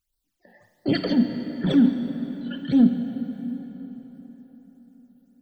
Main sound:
throat clearing